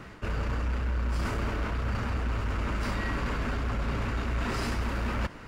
Ambience Rome Bus Station 005
Station, Ambience